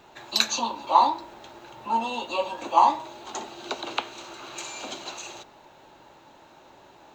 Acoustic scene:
elevator